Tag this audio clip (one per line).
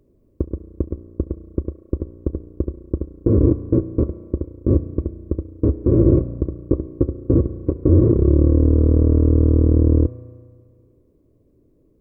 cracklebox
slow-speed
speed-transformation
tombola